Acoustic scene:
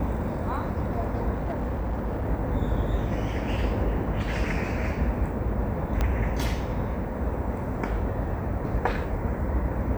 park